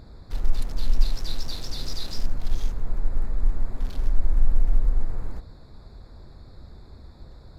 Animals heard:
Ovenbird, Red-eyed Vireo